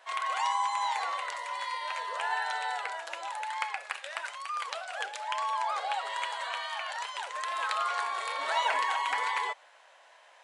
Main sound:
clapping